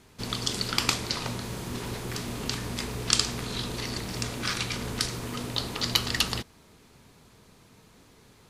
Mocha and Chino dine on dry food from close perspective recorded with DS-40 with the stock microphone for the last time.
ambiance, cat, eating